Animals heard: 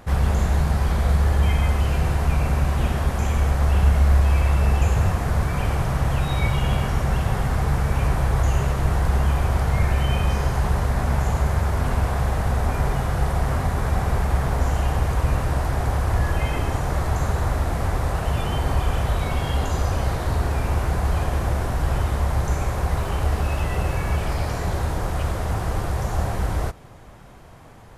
American Robin, Wood Thrush